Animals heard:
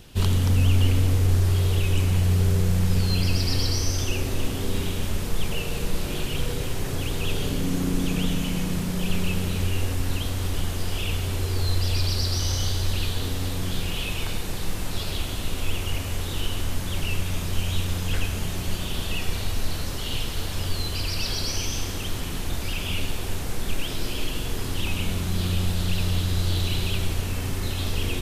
Black-throated Blue Warbler, Eastern Wood pewee, Ovenbird, Red-eyed Vireo